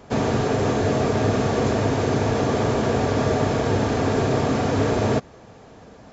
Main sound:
fan